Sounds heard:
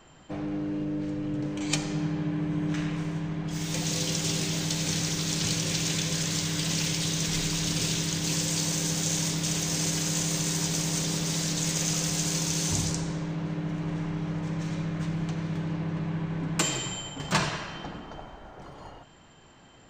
microwave, running water